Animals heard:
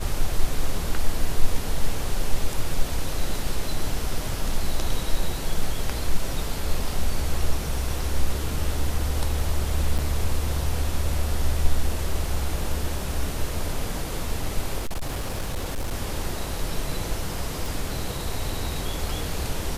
Winter Wren